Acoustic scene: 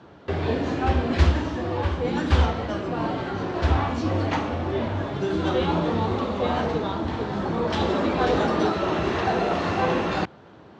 cafe